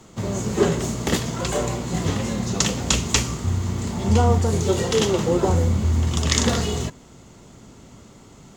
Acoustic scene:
cafe